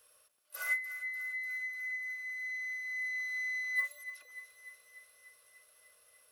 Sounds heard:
wind instrument and woodwind instrument, musical instrument, music